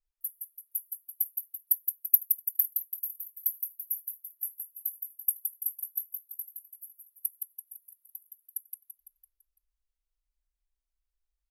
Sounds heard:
animal